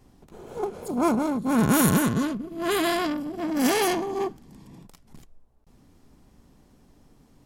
Rubbing and touching and manipulating some styrofoam in various ways. Recorded with an AT4021 mic into a modified Marantz PMD 661.
creak, funny, noise, rub, styrofoam